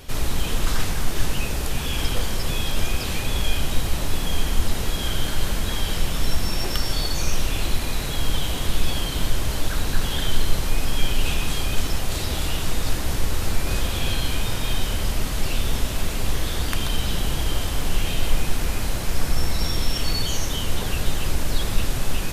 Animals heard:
Black-throated Green Warbler, Blue Jay, Red-eyed Vireo, Tufted Titmouse, Winter Wren